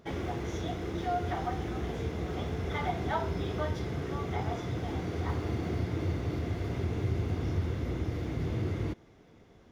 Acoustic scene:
subway